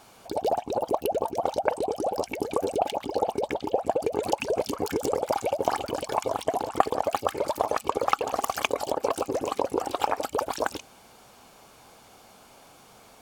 Blowing through a straw into a bottle of water.